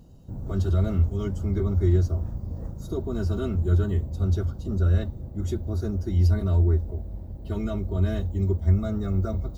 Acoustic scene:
car